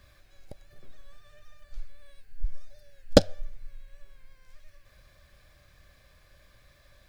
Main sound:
mosquito